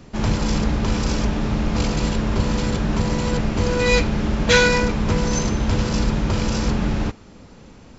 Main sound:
slide rail